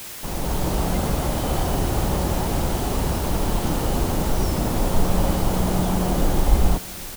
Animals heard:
Red-winged Blackbird